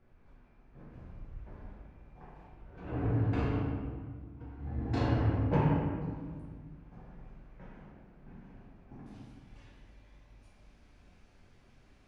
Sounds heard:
footsteps, wardrobe drawer open close